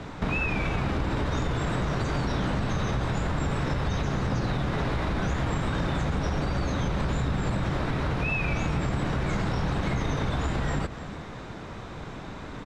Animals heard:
Golden-faced Tyrannulet, Steely-vented Hummingbird